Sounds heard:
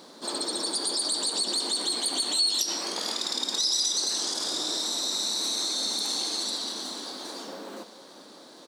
bird vocalization and bird call and bird song, bird, wild animals, animal